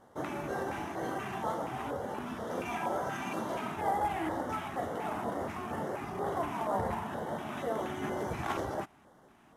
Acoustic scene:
crowded indoor